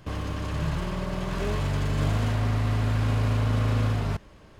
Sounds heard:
accelerating and revving and vroom, engine